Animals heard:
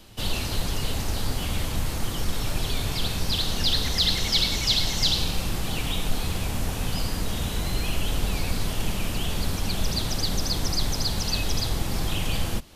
American Robin, Eastern Wood pewee, Ovenbird, Red-eyed Vireo, Rose-breasted Grosbeak